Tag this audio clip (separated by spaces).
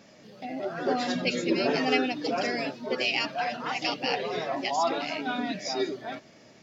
Group Talking People